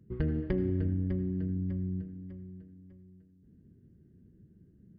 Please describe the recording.
Acoustic Bass Build (4th)
These sounds are samples taken from our 'Music Based on Final Fantasy' album which will be released on 25th April 2017.
Acoustic-Bass, Bass, Acoustic, Build, Sample, Music-Based-on-Final-Fantasy